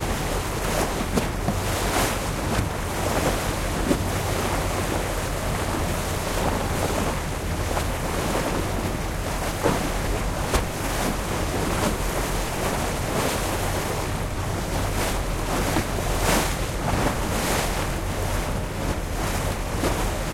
111011 - Venedig - Hilton Shuttleboot 2
On the shuttle boat from Hilton Venice to St. Marcus
venice, boat, waves